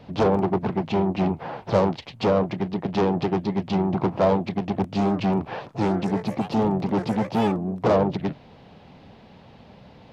Vocal improvisation 1
Improvisation with my voice and mouth with pedal guitar Digitech RP100 FXs
beatbox, human